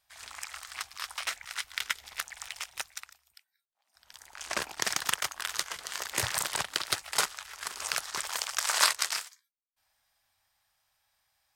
Gore Cabbage
Cabbage sound being squished, twisted and ripped.
Recorded and performed by students of the Animation and Video Games career from the National School of Arts of Uruguay, generation 2021, during the Sound Design Workshop.
Gear:
Oktava MK-12
Zoom H4n
Format:
digest, crunch, flesh, squash, squish, guts, gush, egg, cabbage, cocoon, splat, splatter, monster, bones, eat, gore, blood